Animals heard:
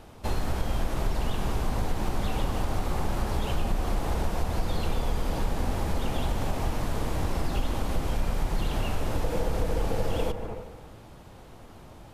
Eastern Wood pewee, Red-eyed Vireo